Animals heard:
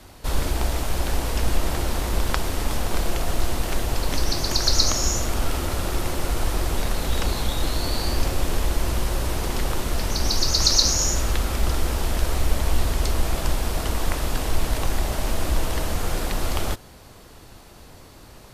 Black-throated Blue Warbler, Ovenbird